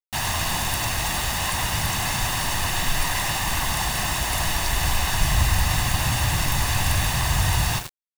Summerstorm Munich2 LR
Awaken by a summerstorm at 5 in the morning -- I used the opportunity to record some nice rain with thunders in the back...Hope it is useful. Adapted the controllers sometimes in beetween - so listen carefully and don't be surprised by some volumeshifts...
Donner, field-recording, film, noir, normal, rain, rainstorm, Regen, Sommergewitter, Summerstorm, thunder, thunderstorm